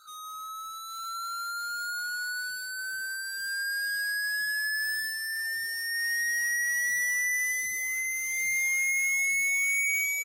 buildup sine high
High-pitched sine buildup/rise made in Audacity with various effects applied. From a few years ago.
High, Sine, Rise